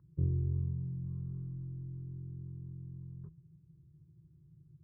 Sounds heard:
bowed string instrument, musical instrument, music